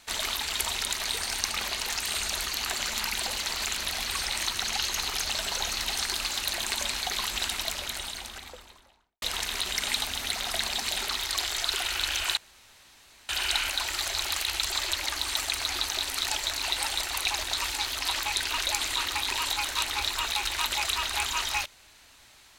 Creek-BoykinSprings-Mst1-1644
Recorded on June 11, 2010 at Boykin Springs park in East Texas at dusk. Used 2 NTA1 mics with a Marantz PMD661 recorder. 120 degree mic spacing, 20 centimeters apart, about 18 inches off ground in the middle of a 10-15 foot wide creek. The water you hear was maybe 2 inches deep at most, flowing over a grooved-out sandstone creek-bed. Thick foliage on both banks, to my left and right, consisting mostly of honeysuckle. Towering, 100+ foot pine trees overhead. Plenty of mosquitoes. Not a stitch of a breeze. About 95 degrees in the shade at sunset with a heat index of 105, roughly 80-90% humidity. Tried to set up an equilateral triangle between mics and creek-bed to prevent any angular/geometric distortion in stereo image during playback (in other words, what you hear at 45 degrees to your right/left with only your ears also shows up at 45 degrees to the right/left in the stereo image of your finished recording, as opposed to ending up too close to the center or too far to the outside).
creek, water, birds, boykin-springs, cicadas, stream, running-water, sounds-of-summer, crickets, summer, frogs, summer-evening-sounds